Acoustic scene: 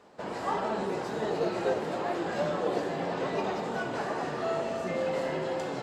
restaurant